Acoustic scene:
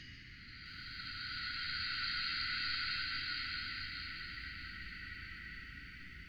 elevator